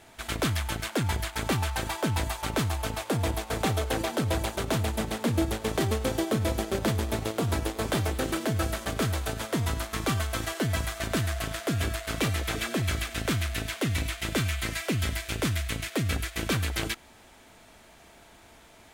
A looped and improved version of Slowspyk
dense, psytrance, loop